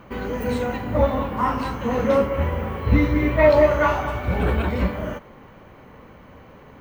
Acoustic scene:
park